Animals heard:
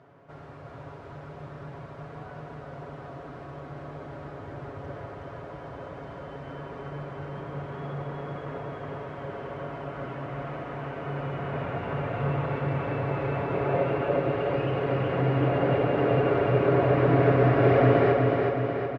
Canada Goose